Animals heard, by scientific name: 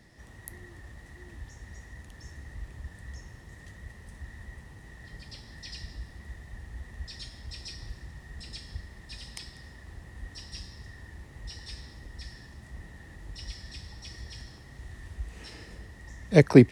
Oecanthus fultoni